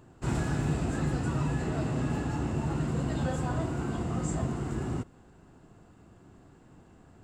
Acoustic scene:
subway